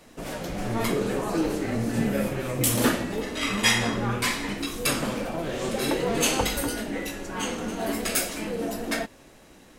AC Alicante Breakfast
Recorded with a zoom H5 over breakfast at around 9am during breakfast in the Hotel AC Alicante